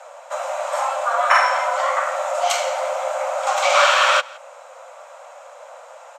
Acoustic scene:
cafe